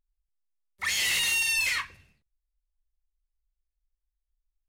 A baboon from the Wellington zoo. Genuinely frightening creatures. More animal sounds to come shortly!
baboon, monkey